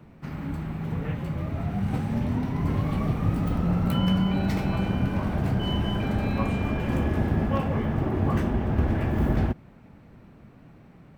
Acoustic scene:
bus